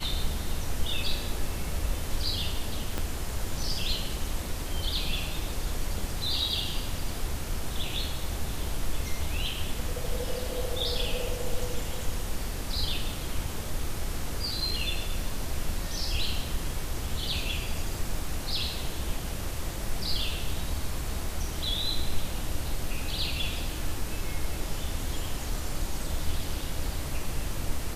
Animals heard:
Blue-headed Vireo, Red-eyed Vireo